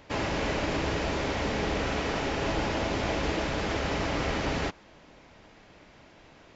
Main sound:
fan